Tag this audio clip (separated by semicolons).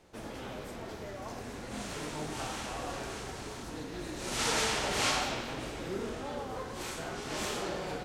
crowd; echo; hallway; int; like; school; small